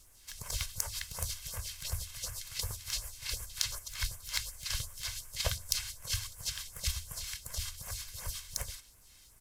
carpet 04c sandals run
Running on carpet: sandals. Recorded with a ZOOM H2 in a basement of a house, normalized with Audacity.
footsteps, footstep